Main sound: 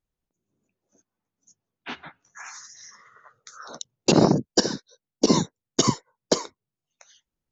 cough